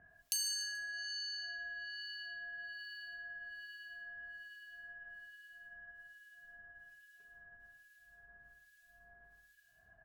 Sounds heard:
chime, bell